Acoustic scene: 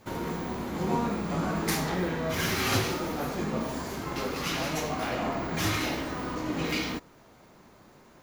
crowded indoor